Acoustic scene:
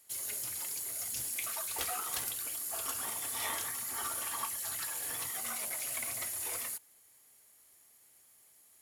kitchen